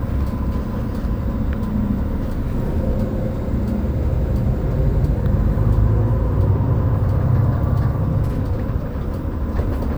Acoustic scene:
bus